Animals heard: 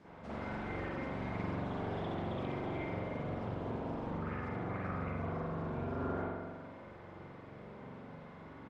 Slate-colored Boubou, Sulphur-breasted Bushshrike